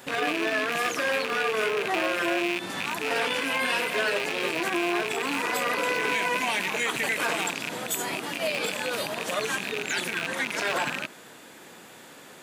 Chinatown Band Tune Up
Pre funeral march the band prepares to play through the march.